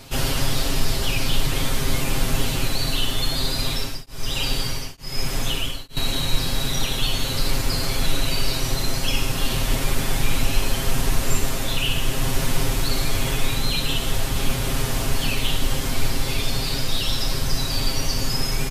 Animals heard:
Eastern Wood pewee, Ovenbird, Red-eyed Vireo, Tufted Titmouse, Winter Wren